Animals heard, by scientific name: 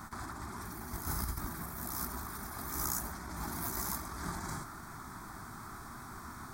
Chorthippus albomarginatus